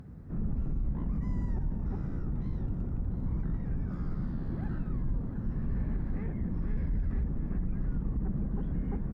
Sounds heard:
gull and seagull, bird, wild animals, animal